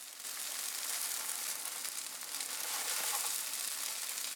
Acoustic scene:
kitchen